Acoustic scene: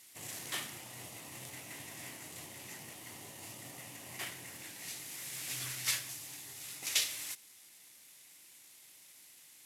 elevator